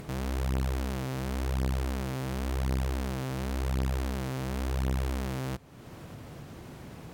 Detuned Sawtooths C1
Detuned sawtooths good to make bass sounds
Sylenth1, 128, Detuned, C1, Sawtooths